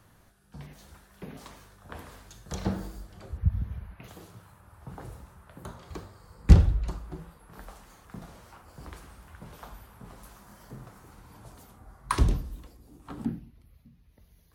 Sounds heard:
door open close, footsteps, window open close